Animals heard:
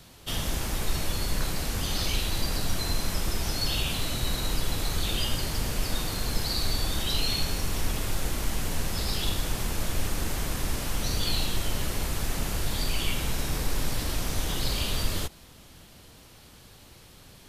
Eastern Wood pewee, Red-eyed Vireo, Winter Wren